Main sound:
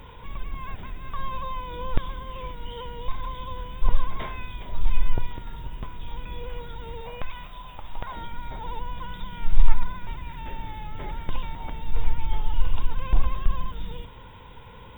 mosquito